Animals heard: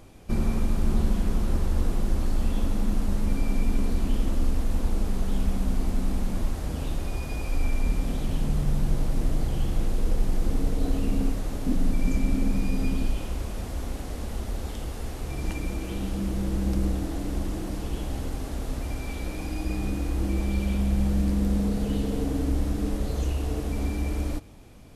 Blue Jay